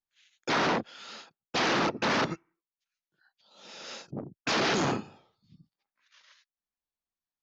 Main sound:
cough